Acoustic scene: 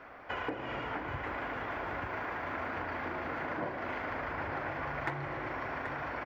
residential area